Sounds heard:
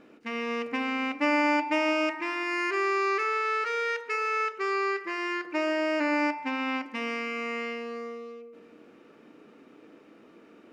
wind instrument and woodwind instrument, musical instrument, music